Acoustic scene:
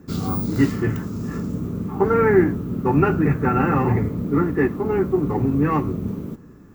car